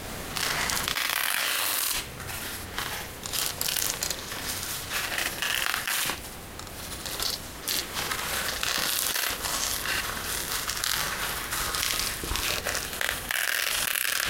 velcro Fastener
Sound of velcroFastener. I tryed record various noises with it. Recorded with Zoom H1 internal mic.
noise, shoes, velcro-Fastener